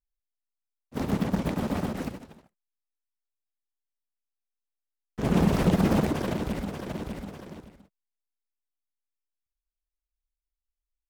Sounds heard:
bird, wild animals, animal